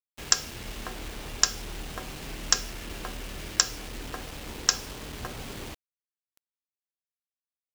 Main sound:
valve